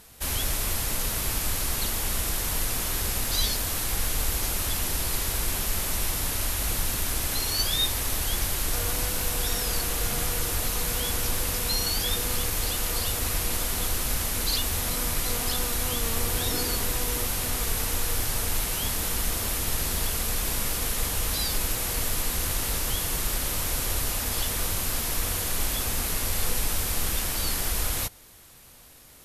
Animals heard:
Hawaii Amakihi, House Finch